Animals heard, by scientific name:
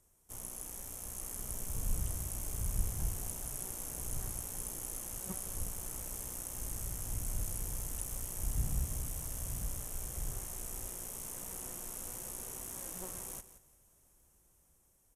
Gampsocleis glabra